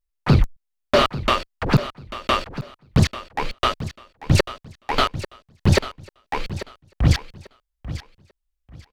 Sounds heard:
scratching (performance technique), musical instrument, music